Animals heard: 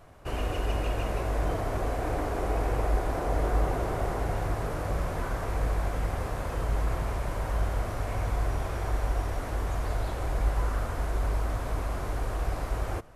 Northern Flicker